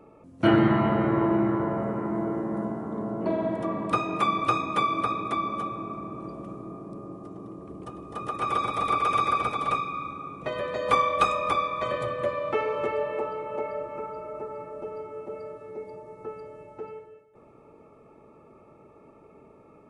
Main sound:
piano